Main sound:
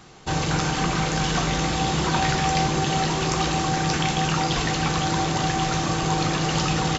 pump